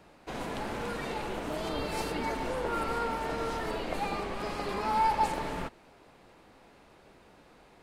Atmosphere in the shop (Ikea) in the Omsk.
Walking near canteen places. Peoples talk, children voices. Deep echoes and noise.
Recorder: Tascam DR-40.